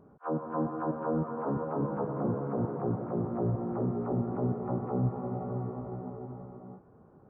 CLUB STRIP OF SAMPLES I MADE BY KRIS USING DRIVEN SNARE ON FREE SOUND ON SIMPLER A.L
club, dance, hard-techno, rave, techno, trance